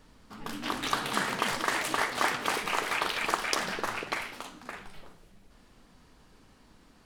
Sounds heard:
applause, human group actions